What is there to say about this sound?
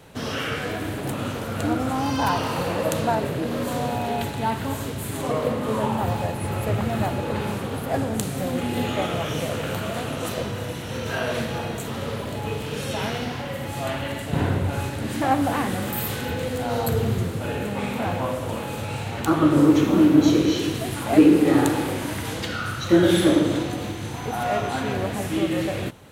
Sitting in the Postoffice in Jerusalem, waiting in the queue to buy one stamp for a postcard. eventually the announcement for the next customer to proceed to the counter.